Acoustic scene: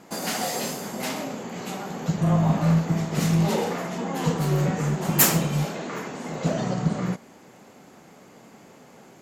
cafe